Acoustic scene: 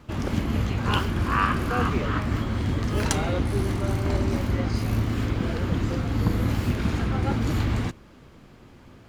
park